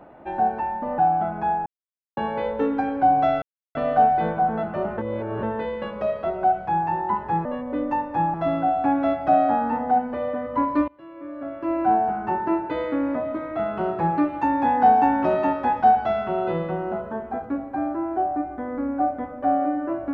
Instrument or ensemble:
solo piano